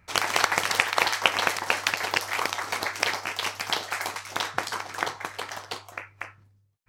Applause Small Crowd 2
Cheers after a song at a small concert in Loophole club, Berlin, Germany. Recorded with a Zoom H2.
cheer, hand, clap, crowd